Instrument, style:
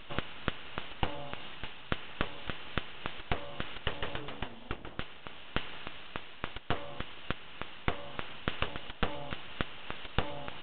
drum kit, rock